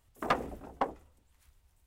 Upsetting a large pile of two-by-fours. The result being this wonderful sound.
planks, bang, fall, wood, clatter